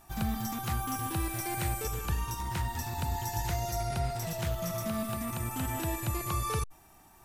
synth loop with percussion, 5 bar sequence, Bb maj, 128 bpm